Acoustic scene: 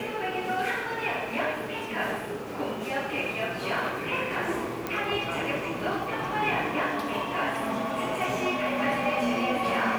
subway station